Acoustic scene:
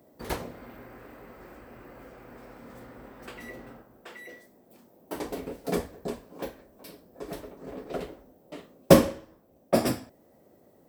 kitchen